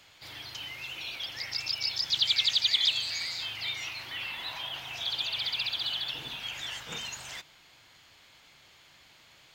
20080320.farm.ambiance.1
spring atmosphere at a farm near Carcabuey, Cordoba (S Spain). You hear lots of birds singing and motors (tractors) in background